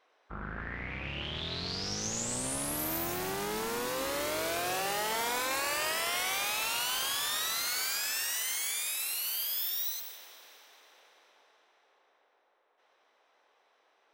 Riser Pitched 05b
Riser made with Massive in Reaper. Eight bars long.
dance, edm, percussion, synth, techno, trance